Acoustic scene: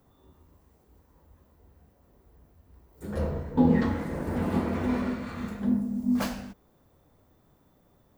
elevator